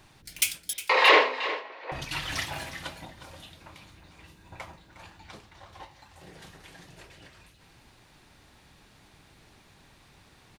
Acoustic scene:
kitchen